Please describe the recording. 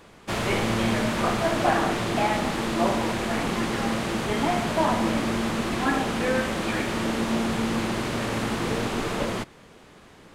New York City NYC N Train arrives and leaves
I think this was recorded at the 28th Street Station in Manhattan